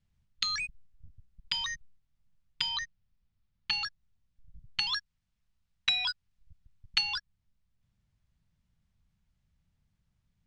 8bit110bpm-16
The 8 Bit Gamer collection is a fun chip tune like collection of comptuer generated sound organized into loops
loop, 8bit